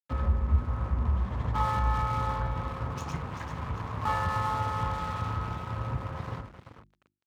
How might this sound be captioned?
Paderborn 9 o'clock
9 o'clock in the Paderborn's suburb "Auf der Lieth". Birds in the distance, street noise very far away, church bell of Sankt Hedwig rings 9 o'clock.
Recorded with ZOOM H1 and only normalized later.